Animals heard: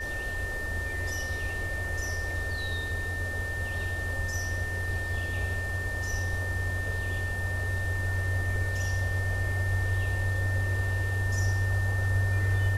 Eastern Kingbird, Red-eyed Vireo, Red-winged Blackbird, Wood Thrush